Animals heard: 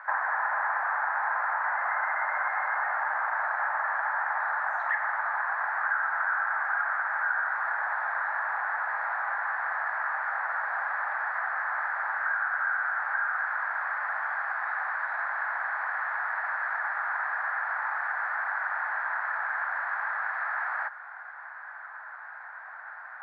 American Crow, American Robin, unidentified bird